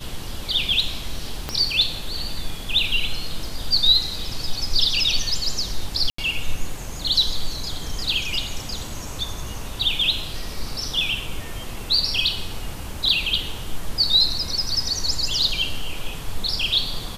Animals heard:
Black-and-white Warbler, Chestnut-sided Warbler, Eastern Wood pewee, Ovenbird, Red-eyed Vireo